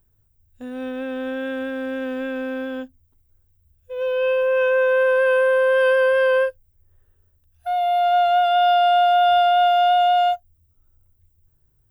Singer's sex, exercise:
female, long tones